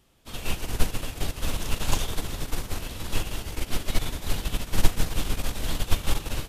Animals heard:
Red-eyed Vireo